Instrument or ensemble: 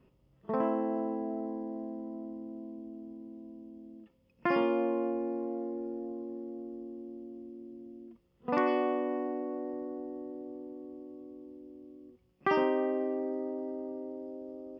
electric guitar